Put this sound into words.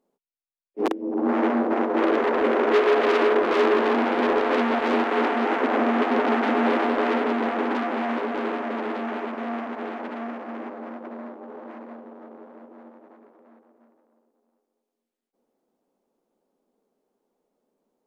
Distorted Elemnts 08
various recordings and soundfiles -> distorted -> ableton corpus -> amp
amp, corpus, distorted